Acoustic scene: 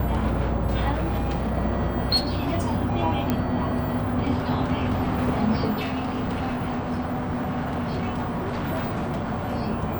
bus